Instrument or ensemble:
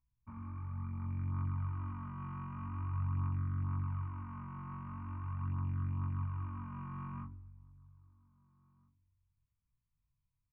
contrabass